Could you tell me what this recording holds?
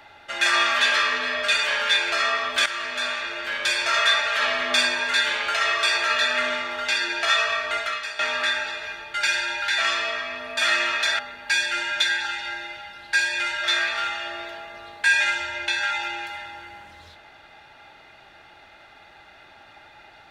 three church bells pealing / tres campanas de iglesia repicando
city, bells, spring, streetnoise, environmental-sounds-research, binaural